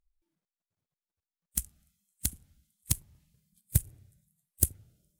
Short clip of fidget ring edited to sound like a lighter being flicked.